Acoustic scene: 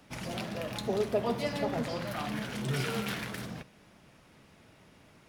crowded indoor